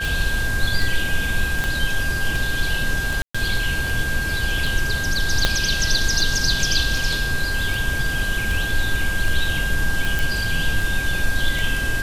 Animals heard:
Ovenbird, Red-eyed Vireo